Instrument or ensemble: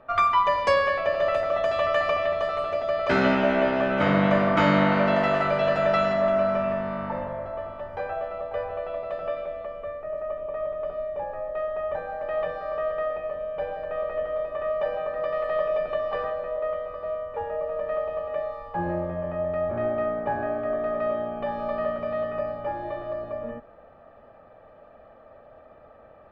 solo piano